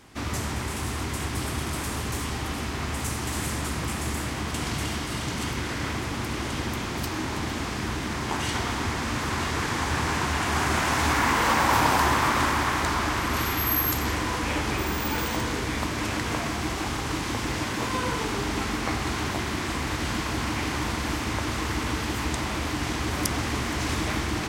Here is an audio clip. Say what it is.
street quiet side street one way and people NYC, USA
NYC, one, people, quiet, side, street, USA, way